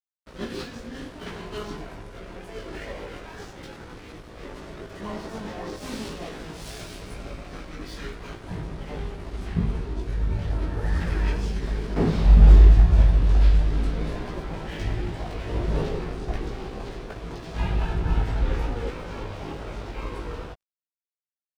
subway tunnel +trains passby bassy NYC, USA
bassy, NYC, passby, subway, trains, tunnel, USA